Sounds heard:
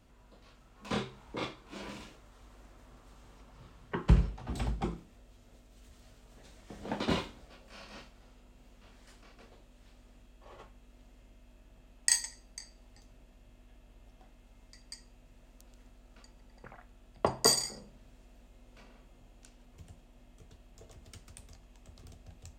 cutlery dishes, keyboard typing, window open close